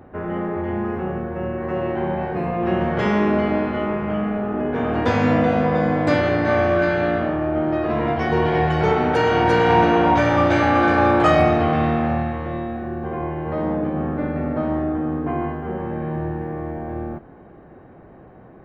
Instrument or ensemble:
solo piano